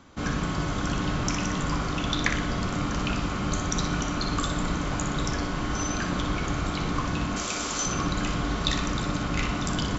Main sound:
pump